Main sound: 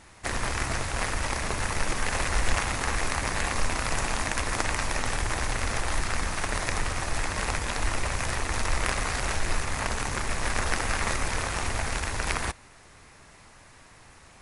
rain